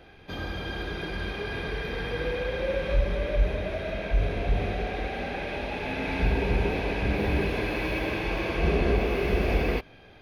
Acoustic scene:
subway station